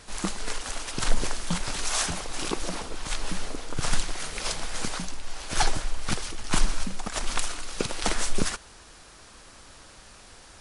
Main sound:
footsteps